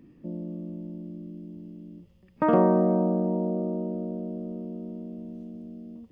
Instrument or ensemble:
electric guitar